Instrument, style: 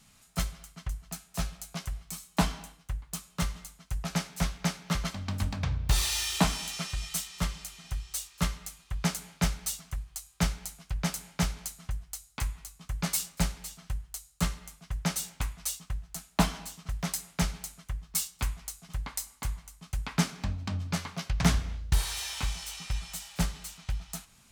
drum kit, dance